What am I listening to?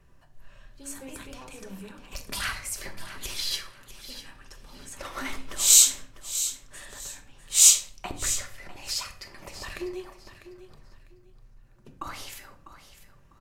Áudio do som feito por uma pessoa ao pedir silêncio para outras que estavam cochichando, gravado pelo microfone "Neumann TLM 103 (condensador cardióide)" para a disciplina de Captação e Edição de Áudio do curso Rádio, TV e Internet, Universidade Anhembi Morumbi. São Paulo-SP. Brasil.
shut-up, silence, mute, silent